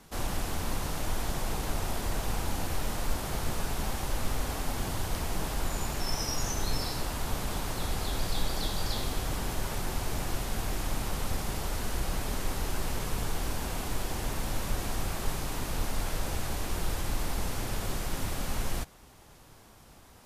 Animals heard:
Brown Creeper, Ovenbird